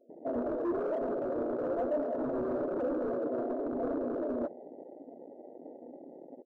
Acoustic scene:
subway station